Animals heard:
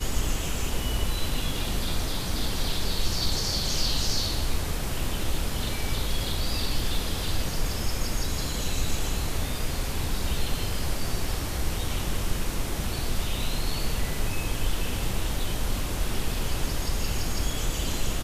Blackburnian Warbler, Eastern Wood pewee, Hermit Thrush, Ovenbird, Red-eyed Vireo, Winter Wren